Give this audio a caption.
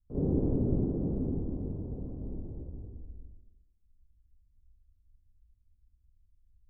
SFX Explosion 16
retro video-game 8-bit explosion
8-bit, explosion, retro